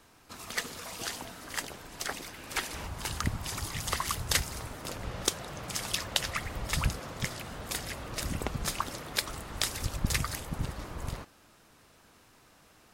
Footsteps, Puddles, B
Raw audio of footsteps splashing in small puddles and some mud. This is a combination of several raw recordings edited together. Apologies for the periodic wind interference.
An example of how you might credit is by putting this in the description/credits:
puddle, footsteps, splash, water, puddles, steps, foot, splosh, step, footstep, splish